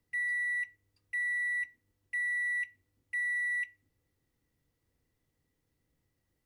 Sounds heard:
microwave oven, domestic sounds and home sounds